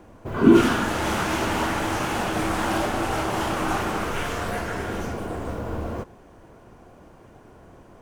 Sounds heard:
toilet flush, domestic sounds and home sounds